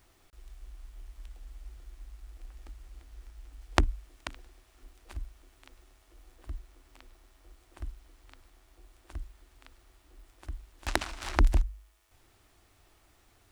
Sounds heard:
crackle